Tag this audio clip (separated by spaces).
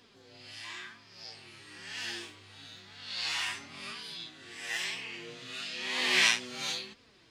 experimentalaudio f13 metallic FND112 robot noise